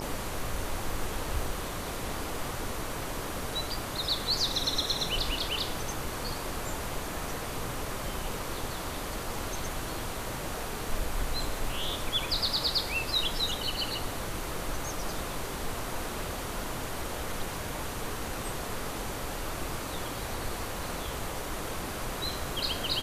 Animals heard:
Fox Sparrow